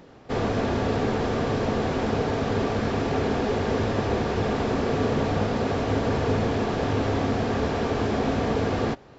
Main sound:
fan